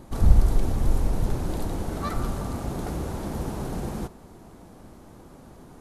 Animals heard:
Canada Goose